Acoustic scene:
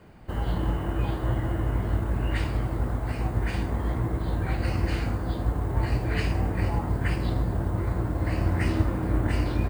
park